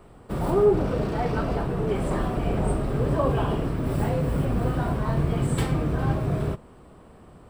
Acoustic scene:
subway